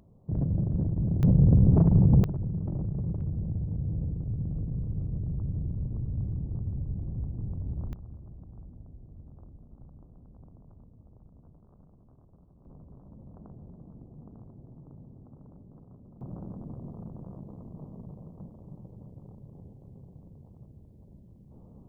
sound of earthquake, synthesized with some Cubase vst
earthquake, fx, stampede